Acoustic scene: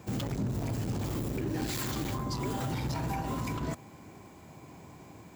car